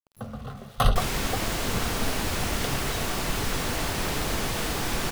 Door Closes Fast
Door being closed quickly.